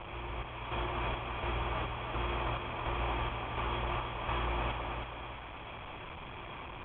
Rain Hitting Metal
Rain hitting he metal storage thing in the backyard.
rain, rainfall, raining, weather